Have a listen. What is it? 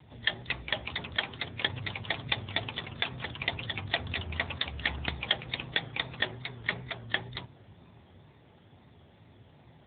oven turn on beep
beeping sound from an old oven
oven, beeping, turn-on